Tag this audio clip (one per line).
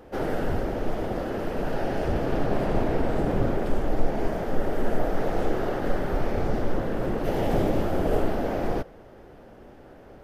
water
sea
field-recording
nature